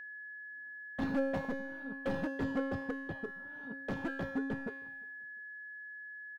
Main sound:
cough